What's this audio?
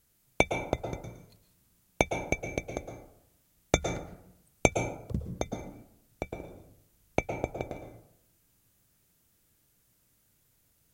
bouncy ball on tile
dropping a bouncy ball on a tile
clink, dink, bouncy-ball, tink, tile, ball, ching, bounce